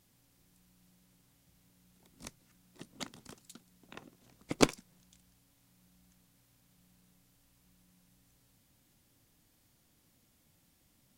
Opening a padlock on a gun box.